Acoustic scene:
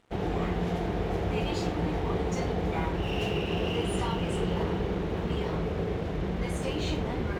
subway